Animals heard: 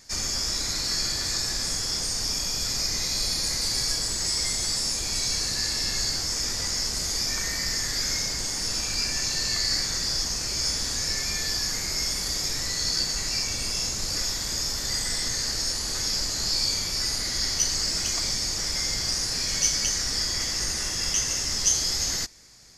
Amazonian Barred-Woodcreeper, Cinnamon-throated Woodcreeper, Hauxwell's Thrush, Long-billed Woodcreeper, unidentified bird